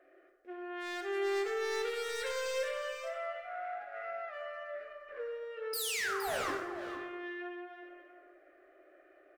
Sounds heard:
trumpet, brass instrument, musical instrument, music